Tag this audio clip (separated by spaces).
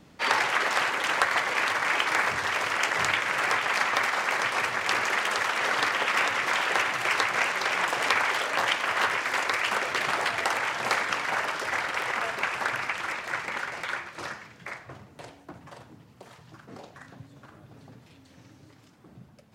audience cheering enthusiastic applause